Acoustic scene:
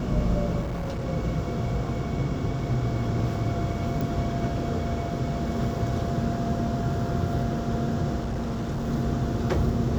subway